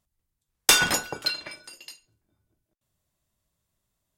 mug breaking
mug, shattering, breaking, coffee